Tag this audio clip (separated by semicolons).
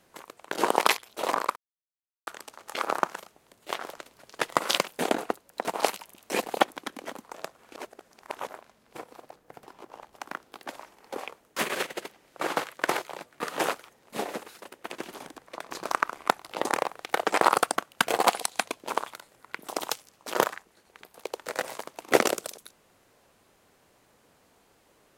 crack; footstep; freeze; glacier; ice; ice-crack; snow; sound-design; sound-effect; walking; winter